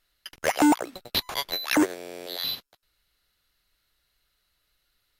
MACHINE NOISES one of a series of samples of a circuit bent Speak N Spell.